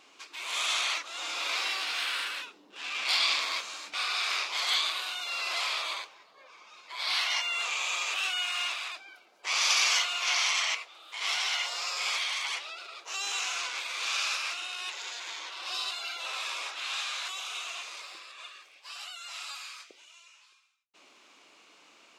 Corellas screeching
Australian Corella birds screeching away.
Australia, Australian, birdcall